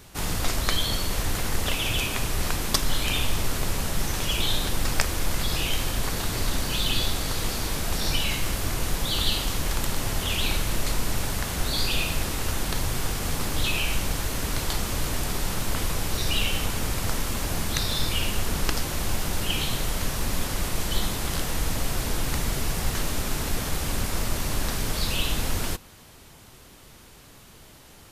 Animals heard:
Ovenbird, Red-eyed Vireo